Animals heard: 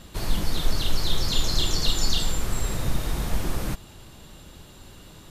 Golden-crowned Kinglet, Ovenbird, Winter Wren